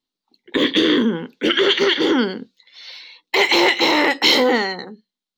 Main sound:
throat clearing